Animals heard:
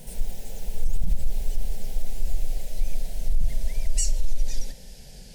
Chinese Hwamei, Hawaii Amakihi